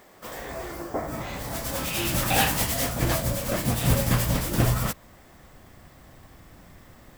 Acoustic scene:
restroom